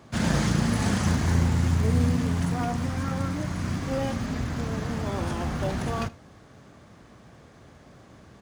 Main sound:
singing